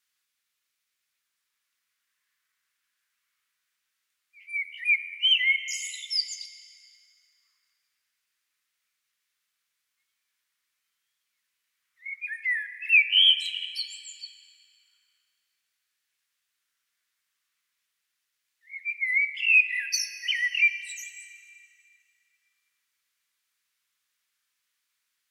I heard a blackbird in our garden.
I sneaked in to get the sound recorder and microphone and
tried to get me close to the bird without scaring it off.
And here is the recording.
Eqipments used
Microphone 1 Sennheiser shotgun MKE 600 Rycote Classic-softie windscreen
birdsong, soundscape, chirp, birds, tweet, bushen, zoom, nature, blackbird, bird, field-recording, spring, chirps, garden, summar, whistling, birdfeed, bird-song, whistle